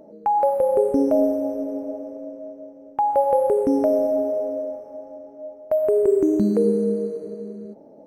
Pleasant pluck with reverb
88-bpm, loop, melodic, pleasant, pluck, sinus